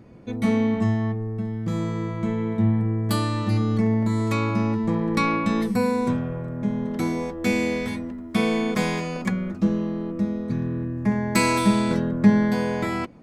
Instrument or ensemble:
acoustic guitar